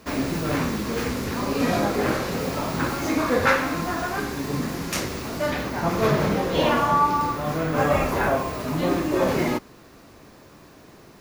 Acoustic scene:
crowded indoor